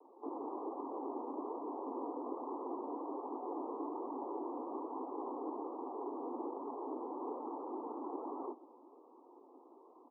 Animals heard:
Chestnut-sided Warbler, Eastern Wood pewee, Red-eyed Vireo, Scarlet Tanager, White-breasted Nuthatch